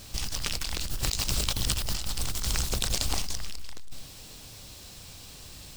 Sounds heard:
crumpling and crinkling